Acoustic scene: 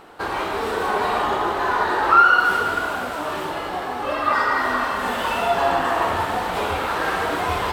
crowded indoor